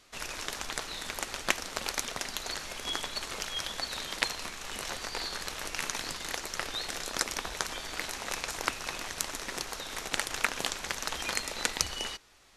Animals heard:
Apapane